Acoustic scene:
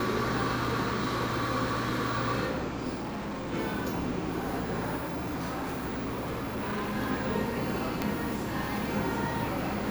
cafe